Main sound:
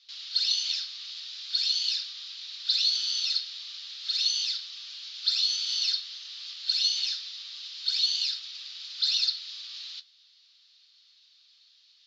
slide rail